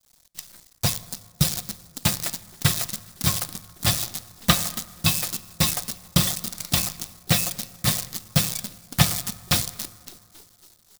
A recording of a wheelchair being regularly bounced on the floor, mean to simulate one coming down stairs (note: fade-up not built in).
stairs, wheelchair